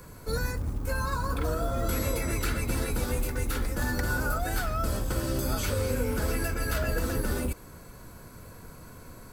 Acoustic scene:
car